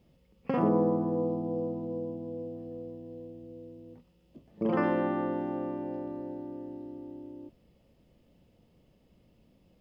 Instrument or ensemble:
electric guitar